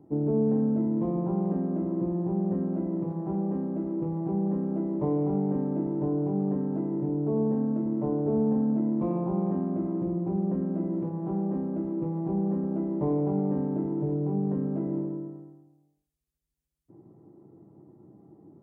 Piano loops 072 octave down short loop 120 bpm
reverb, 120bpm, music, Piano, samples, simplesamples, 120, free, loop, simple, bpm, pianomusic